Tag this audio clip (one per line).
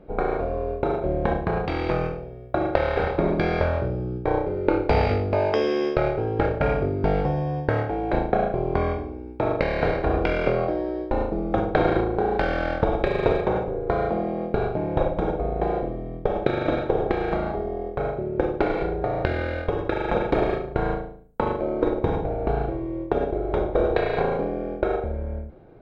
ambient
bpm-140
electro
electronika
elektro
loop
modern
music
new
synth
techno